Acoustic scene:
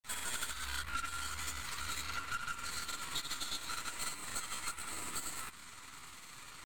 restroom